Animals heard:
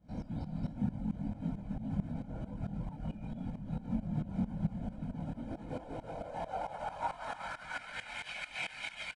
Common Yellowthroat, Hermit Thrush